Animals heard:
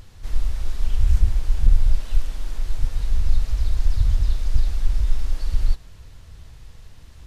Ovenbird, Red-eyed Vireo